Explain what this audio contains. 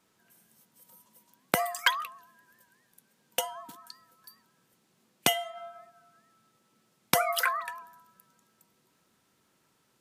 Strange noise from metal water bottle with a little bit of water at the bottom.